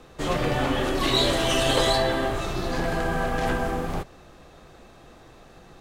singing nuns 180312
18.03.2012: about 6 p.m. In front of Saint Antoni Paderewski Church in the center of Poznan on Franiszkanska street. Mix of street sounds with singing prayer. Prayer was audible by open window.